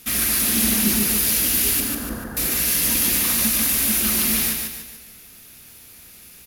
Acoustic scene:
kitchen